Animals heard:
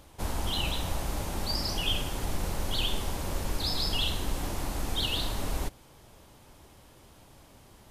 Red-eyed Vireo